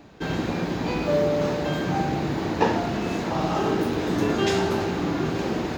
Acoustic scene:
cafe